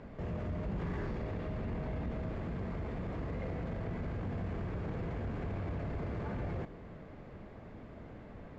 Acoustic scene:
subway